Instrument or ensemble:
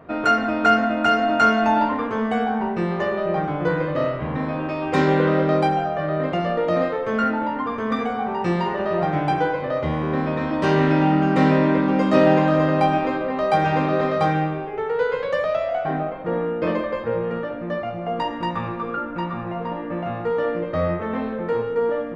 solo piano